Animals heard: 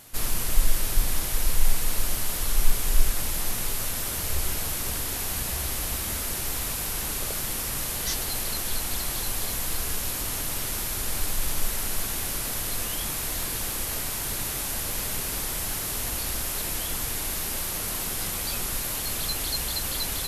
Hawaii Amakihi, House Finch